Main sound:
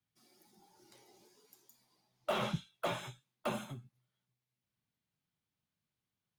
cough